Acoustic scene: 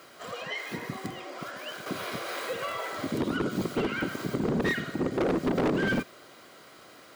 residential area